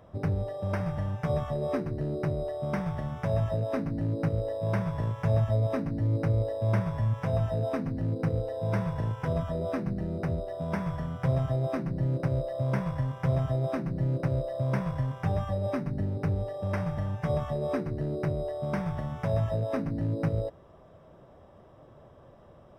8 bit game loop 006 simple mix 1 long 120 bpm
120, 8, 8-bit, 8bit, 8-bits, bass, beat, bit, bpm, drum, electronic, free, game, gameboy, gameloop, gamemusic, loops, mario, music, sega, synth